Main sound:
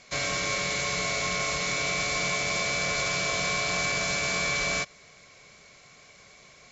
pump